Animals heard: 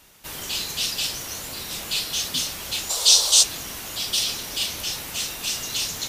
Mocking Cliff-Chat